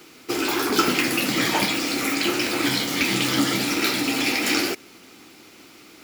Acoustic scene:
restroom